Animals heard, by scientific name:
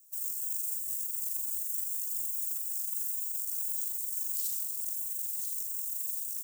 Stauroderus scalaris